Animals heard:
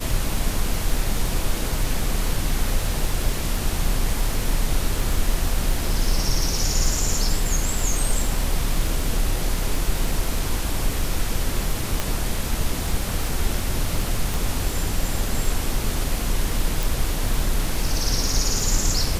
Black-and-white Warbler, Golden-crowned Kinglet, Northern Parula